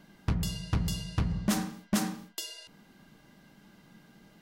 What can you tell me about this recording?
100 Studio C Drums 03
synth, digital, dirty, drums, crushed